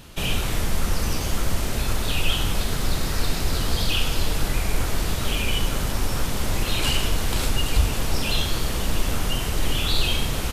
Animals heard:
Ovenbird, Red-eyed Vireo